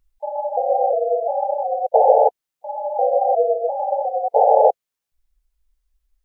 Even more melodic patterns loops and elements.
image, sound, space, synth